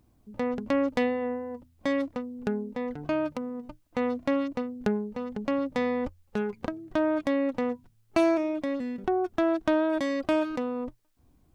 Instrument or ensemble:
acoustic guitar